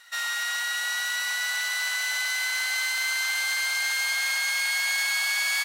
engine spin up
A synthesized sound of an engine powering up with some noise in the background.
charge, charging, engine, jet, power, science, sci-fi, spin, warm